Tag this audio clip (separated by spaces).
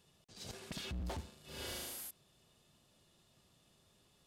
analog glitch lofi noise warped